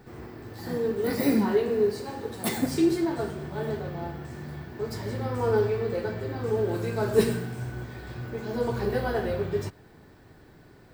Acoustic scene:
cafe